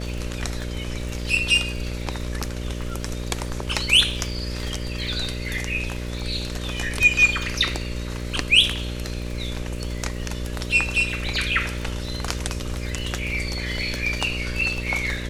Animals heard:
Hawaii Akepa, Iiwi, Omao, Red-billed Leiothrix